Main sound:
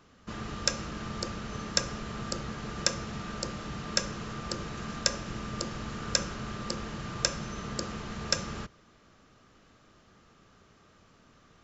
valve